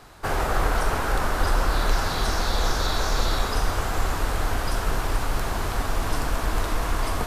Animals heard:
Ovenbird